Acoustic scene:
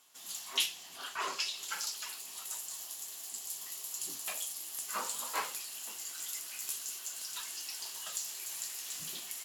restroom